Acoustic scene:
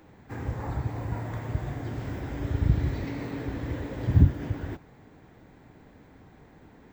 residential area